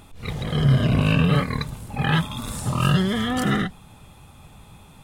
Pig Grunt 04
A pig grunts at another pig (or creature) in annoyance.
nature, animals, annoyed, farm, creature